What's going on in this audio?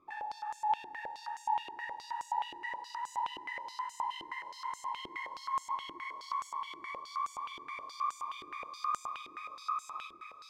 sawtooth+reverb=siren